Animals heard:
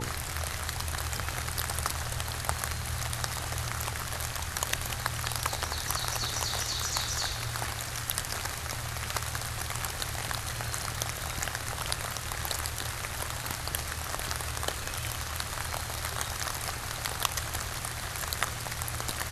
Ovenbird